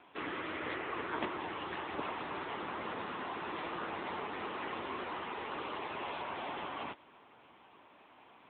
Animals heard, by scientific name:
Neotibicen canicularis